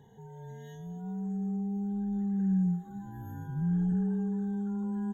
When I heard a cat yelling angrily, I wondered how it would sound if you replayed the cat in slow motion. So I created a synthetic cat's warning yelling and slowed it down a couple of times.